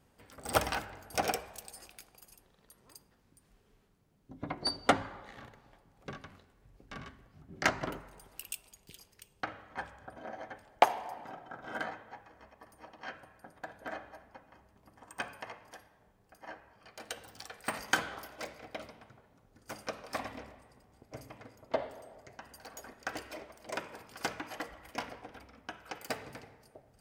Abbey Walk 1
Up and down creaking stairs and struggling to open an old wooden door with large, carved keys. Lots of natural acoustics and creaks.
Noirlac-Abbey, footsteps